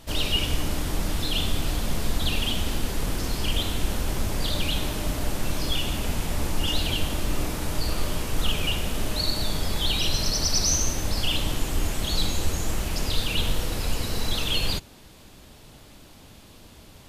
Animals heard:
Black-and-white Warbler, Black-throated Blue Warbler, Eastern Wood pewee, Red-eyed Vireo, Winter Wren